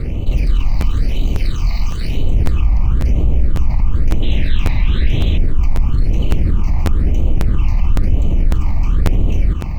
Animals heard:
Black-capped Chickadee, Black-throated Green Warbler, Ovenbird, Red-eyed Vireo